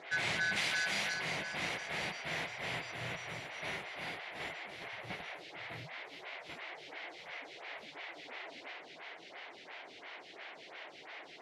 Zildjian Transitional Stamp Sizzle Ride Cymbal Hit
Sampled off of a rare transitional stamp Zildjian sizzle cymbal with 6 rivets.